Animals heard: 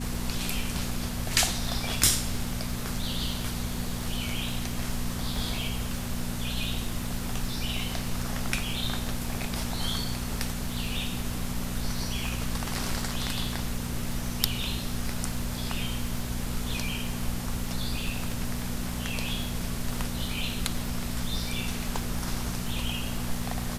Red-eyed Vireo